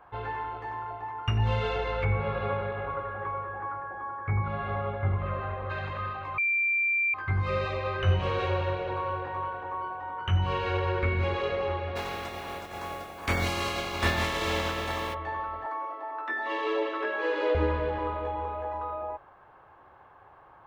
Halloween podcast 001 short loop 80 bpm
free, podcast, 80, halloween, 80bpm, loop, pumpkins, bpm, pumpkin